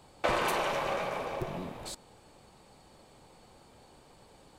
Pillar Drill Shutoff
Mechanical, Machinery, Buzz, medium, machine, motor, electric, Factory, high, engine, Industrial, Rev, low